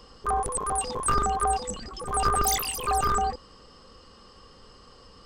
firstly i've created a few selfmade patcheswith a couple of free virtual analog vsti (synth1 and crystal, mostly)to produce some classic analog computing sounds then i processed all with some cool digital fx (like cyclotron, heizenbox, transverb, etc.)the result is a sort of "clash" between analog and digital computing sounds